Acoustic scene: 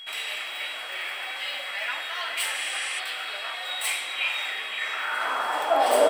subway station